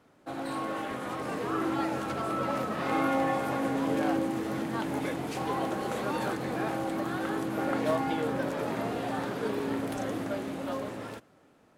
130822- piazza s. marco arrival
... just arriving from Lido ...
recording, venezia, italia, field, piazza